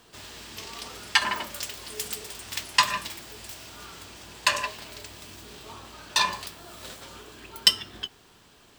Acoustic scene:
kitchen